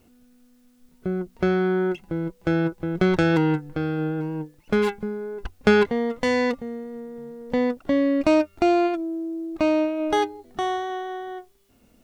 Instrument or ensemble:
acoustic guitar